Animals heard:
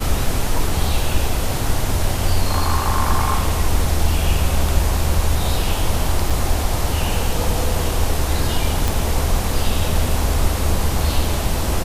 Eastern Wood pewee, Hairy Woodpecker, Red-eyed Vireo